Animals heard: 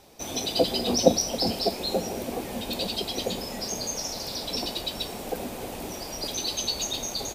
Brown Woodland-Warbler